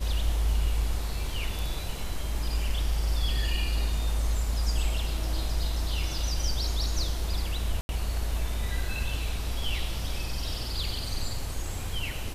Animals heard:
Blackburnian Warbler, Chestnut-sided Warbler, Ovenbird, Pine Warbler, Red-eyed Vireo, Veery, Wood Thrush